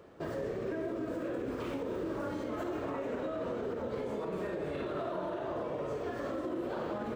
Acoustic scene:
subway station